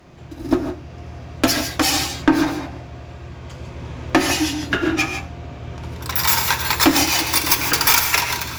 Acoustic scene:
kitchen